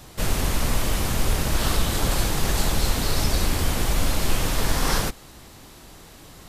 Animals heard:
Magnolia Warbler